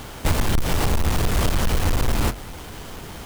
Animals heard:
Blue Jay